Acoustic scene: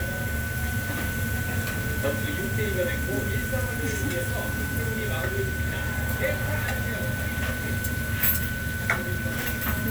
restaurant